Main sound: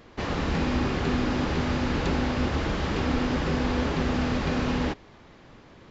slide rail